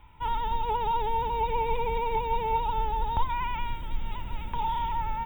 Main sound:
mosquito